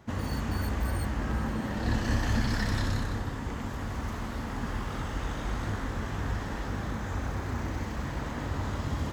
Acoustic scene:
street